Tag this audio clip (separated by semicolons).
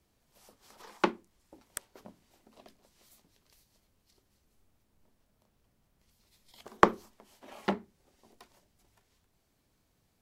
footstep; step; footsteps; steps